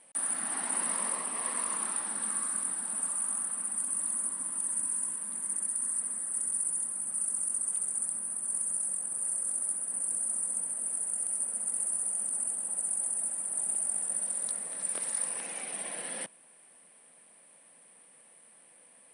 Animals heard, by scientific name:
Tettigonia viridissima